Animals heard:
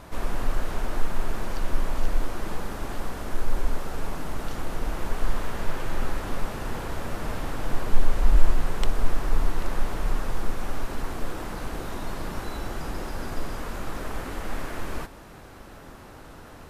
Winter Wren